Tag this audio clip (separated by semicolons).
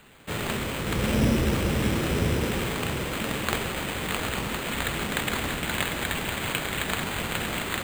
field-recording; rain; thunder-storm; weather